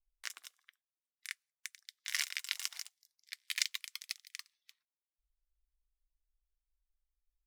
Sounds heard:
crushing